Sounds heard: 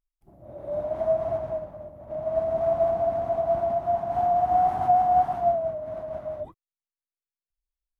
wind